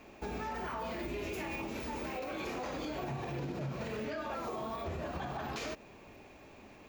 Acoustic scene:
cafe